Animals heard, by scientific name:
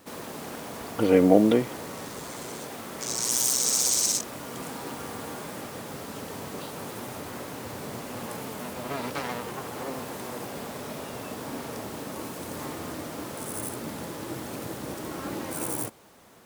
Omocestus raymondi